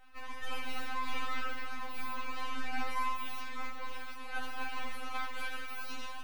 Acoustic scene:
crowded indoor